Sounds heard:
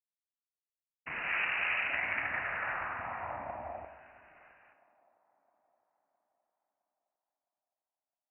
boom, explosion